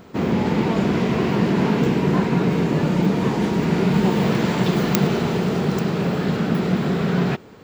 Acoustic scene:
subway station